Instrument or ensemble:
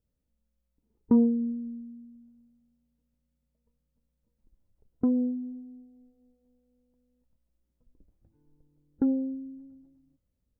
electric guitar